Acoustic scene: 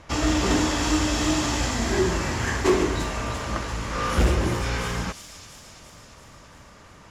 cafe